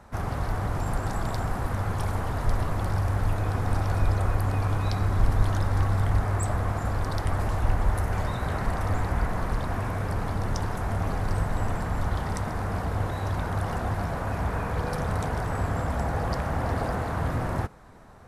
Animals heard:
Black-capped Chickadee, Tufted Titmouse